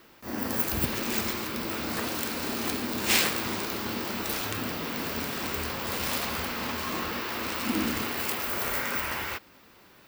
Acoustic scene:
elevator